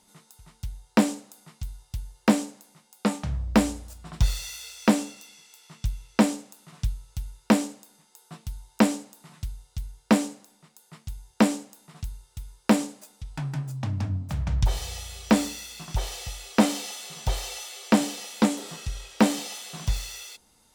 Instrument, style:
drum kit, funk